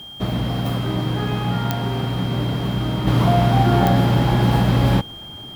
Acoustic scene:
crowded indoor